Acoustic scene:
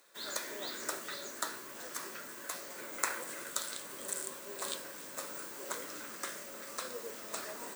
park